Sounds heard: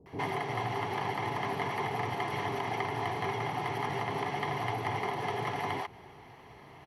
drill, power tool, tools